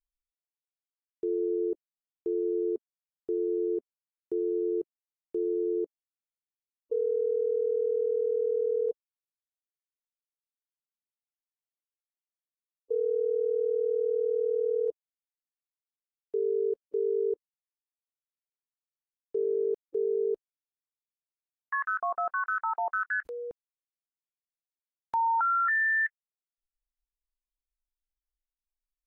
Clean phone tones
Phone sounds. Everything but the phone. Old style US dialtones and modulated ringbacks - modern dial tones and ringbacks - SIT tones - an outpulse sequence (reminds me of the one from Pink Floyd the Wall) - off the hook warning sound - UK style ringback - engaged line tones - all created on SoundForge 8's Frequency Modulator ... oh yeah and they're squeaky clean... no static or grounding hums.